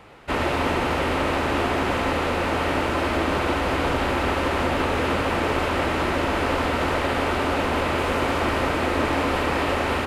Steal Works, Industrial Pump
A water pump at work at a steel mill.
Large quantities of water are being pumped out of a part of the factory after heavy rain flooded the complex.
Recorder used: Zoom H4N Pro, microphones set at 120 degrees.
motor, factory, Steel-works, water-pump, industry, pump, noise, mechanical, industrial, flooded, engine, field-recording, outdoors, machinery, hum, machine